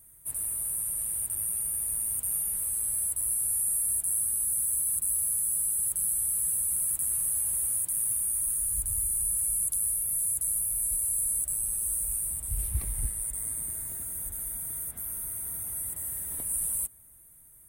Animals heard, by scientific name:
Neoconocephalus triops